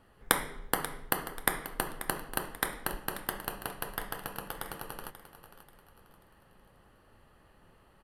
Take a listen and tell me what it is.
Dropping ping pong ball on table 2
Dropping a ping pong ball on a ping pong table.
ball, foley, percussive, pingpong, table